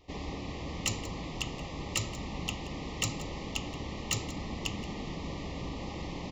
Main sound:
valve